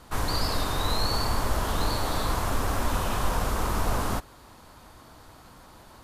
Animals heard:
Eastern Phoebe, Eastern Wood pewee, Red-eyed Vireo